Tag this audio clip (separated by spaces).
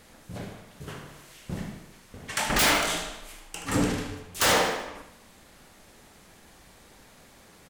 wooden wood slam sound door